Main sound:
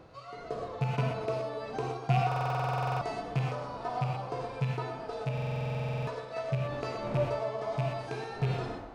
violin